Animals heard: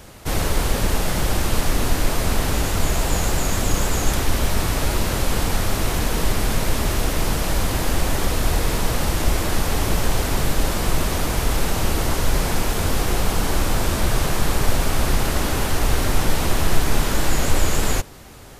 Black-and-white Warbler